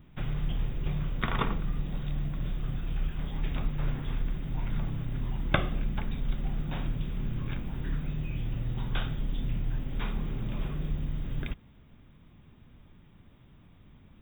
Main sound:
mosquito